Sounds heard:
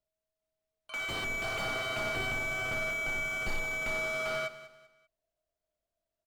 alarm